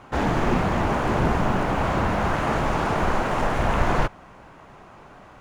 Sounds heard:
thunder, thunderstorm